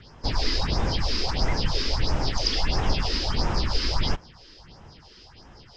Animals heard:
Somali Tit